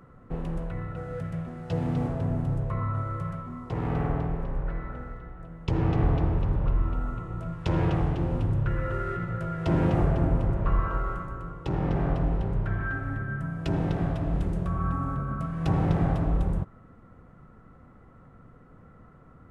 Battle - Cinematic soundtrack music atmo background
action, ambience, ambient, atmo, atmosphere, background, background-sound, Beat, Cinematic, drama, dramatic, music, phantom, sinister, soundtrack, thrill